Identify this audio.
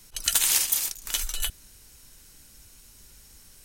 Broken glass shuffled and gathered on a felt mat. Close miked with Rode NT-5s in X-Y configuration. Trimmed, DC removed, and normalized to -6 dB.
broken, glass, noisy, shuffle